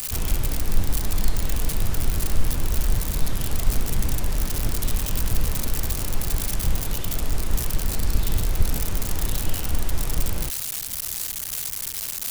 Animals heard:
Red-eyed Vireo